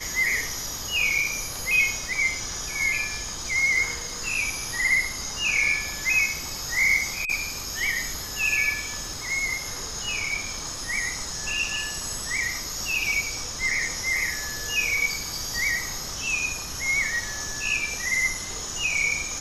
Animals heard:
Amazonian Motmot, Gray-fronted Dove, Hauxwell's Thrush